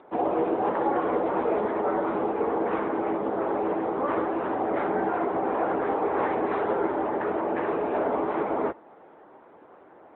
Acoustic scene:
crowded indoor